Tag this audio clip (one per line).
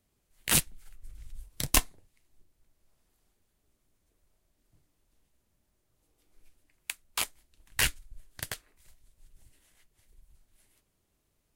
tearing
ripping
fabric